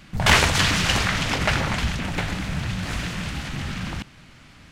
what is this
Moving a boulder
A LARGE boulder being moved inside a mine.
and
TY all for helping me to make the perfect sound.